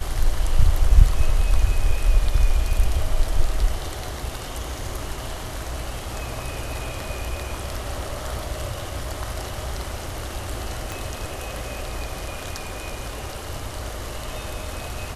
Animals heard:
Tufted Titmouse